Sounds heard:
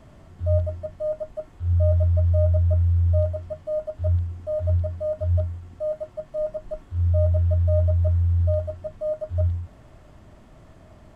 telephone, alarm